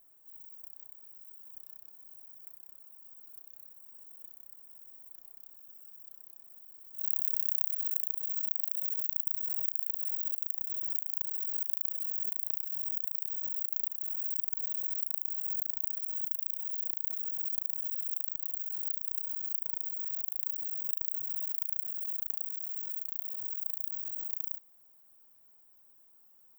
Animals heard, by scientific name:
Metrioptera prenjica